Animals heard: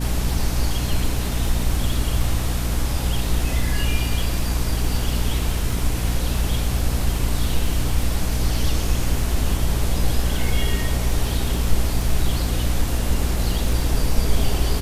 Red-eyed Vireo, Wood Thrush, Yellow-rumped Warbler